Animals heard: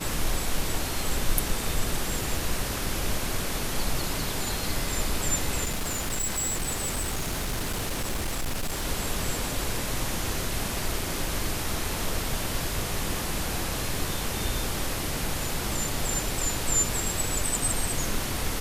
Golden-crowned Kinglet, Mountain Chickadee, Red-breasted Nuthatch, Yellow-rumped Warbler